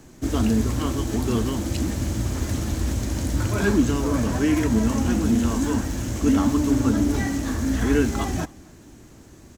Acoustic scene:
crowded indoor